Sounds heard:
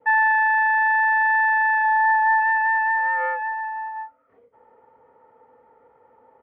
wind instrument and woodwind instrument, musical instrument, music